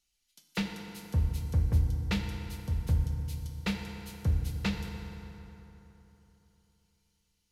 Tight snare Beat 155bpm
shakers, electronic, drum, bpm, 155, tight, hi-hat, snare, rhythm, hip-hop, beat, breakbeat, drums, hard, loop, kick, slow, drumloop